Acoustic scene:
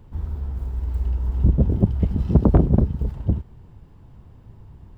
car